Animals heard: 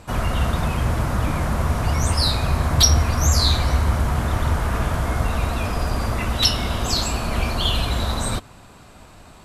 Gray Catbird, Red-winged Blackbird